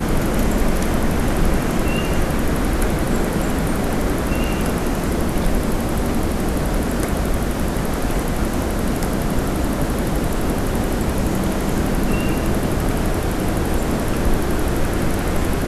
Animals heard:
Tufted Titmouse